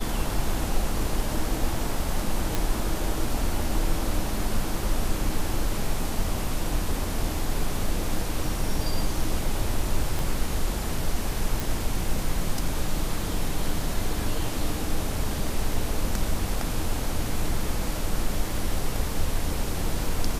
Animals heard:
Black-throated Green Warbler, Swainson's Thrush